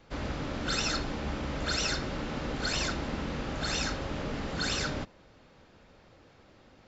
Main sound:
slide rail